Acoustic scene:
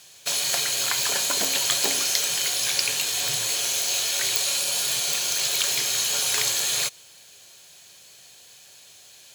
restroom